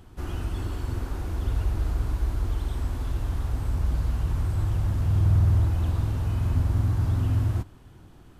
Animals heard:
American Crow, Red-breasted Nuthatch, Red-eyed Vireo